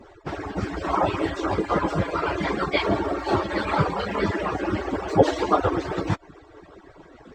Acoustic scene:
cafe